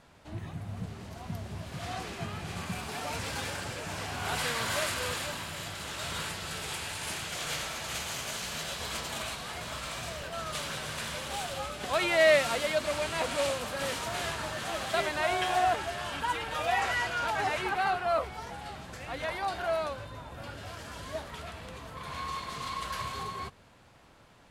Marcha estudiantil 14 julio - 08 guanacos zorrillos y pirotecnia
llegan los guanacos y zorrillos
y suenan rejas para barricadas
pirotecnia aplaudida.
Avanzar, avanzar, por la calle principal.
educacion, exterior, people, pirotecnia